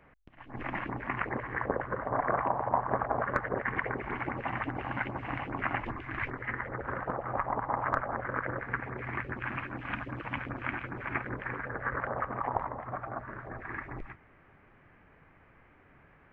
A small recording of a pot with spaghetti noodles boiling inside. This version is used with a wah and phaser effect to make it sound similar to a washing machine.